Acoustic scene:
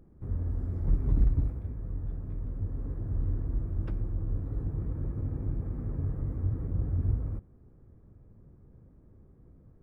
car